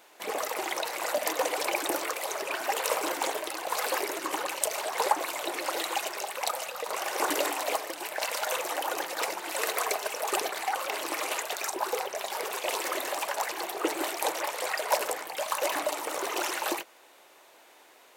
Water Stream
sound of flowing water